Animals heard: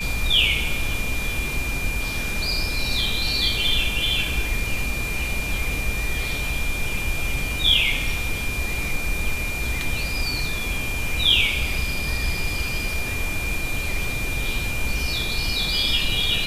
Eastern Wood pewee, Ovenbird, Pine Warbler, Rose-breasted Grosbeak, Veery